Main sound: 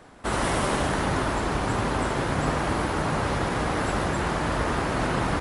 ship or boat